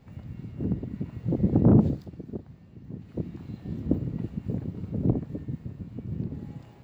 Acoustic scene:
residential area